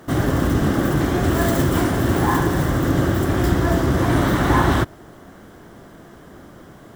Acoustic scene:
subway